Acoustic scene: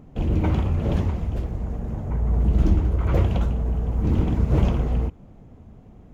bus